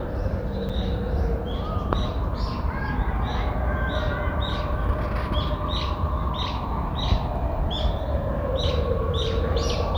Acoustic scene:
residential area